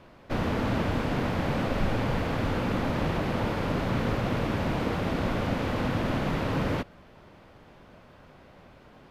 Ruby Beach on the Pacific Ocean, Olympic National Park, 20 August 2005, 7pm, 500ft from ocean on a path down to the shore.
beach, footsteps, ocean, pacific, shore, surf, windchimes